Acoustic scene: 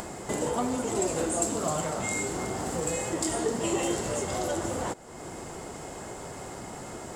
subway station